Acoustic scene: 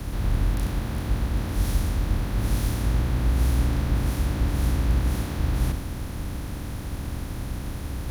residential area